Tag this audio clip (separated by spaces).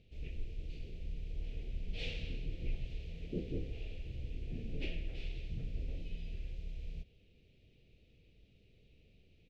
rattle squeal